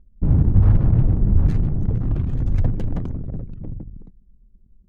Explosion at a construction site
Recording: Tascam HD-P2 and BEYERDYNAMIC MCE82;
construction, explosion, site